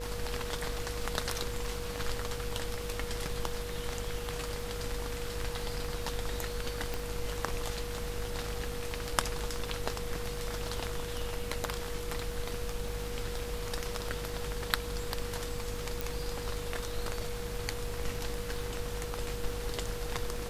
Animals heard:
Eastern Wood pewee, Veery